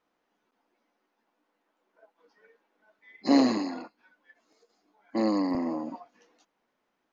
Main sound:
sigh